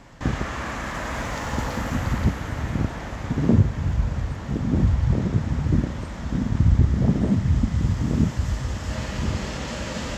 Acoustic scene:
street